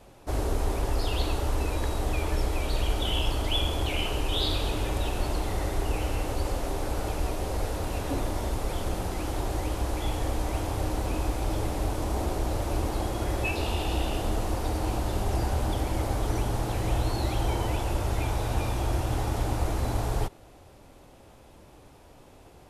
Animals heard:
Baltimore Oriole, Eastern Wood-Pewee, Red-eyed Vireo, Red-winged Blackbird, Scarlet Tanager